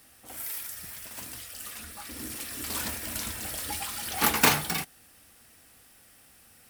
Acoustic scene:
kitchen